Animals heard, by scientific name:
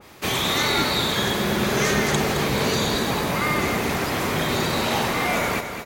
Yoyetta celis